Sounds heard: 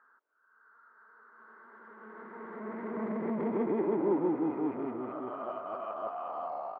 laughter, human voice